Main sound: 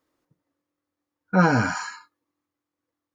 sigh